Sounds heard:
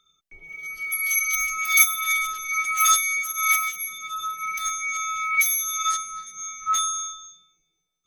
musical instrument, music